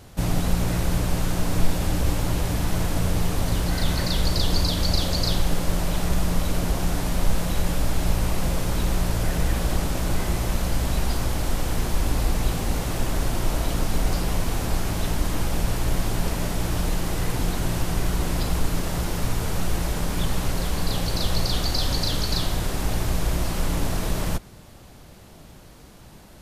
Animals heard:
Ovenbird